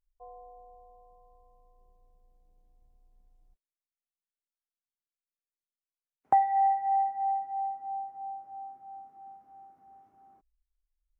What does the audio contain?
Two glasses tapped with soft object